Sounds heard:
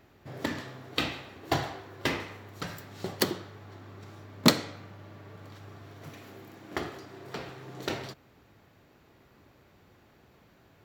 footsteps, light switch, microwave